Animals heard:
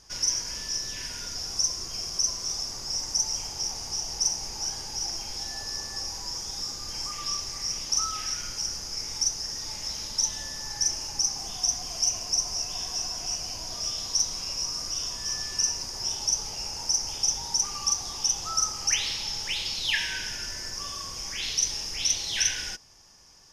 Black-faced Antthrush, Buff-breasted Wren, Dusky-capped Greenlet, Gray Antbird, Screaming Piha, White-crested Spadebill, unidentified bird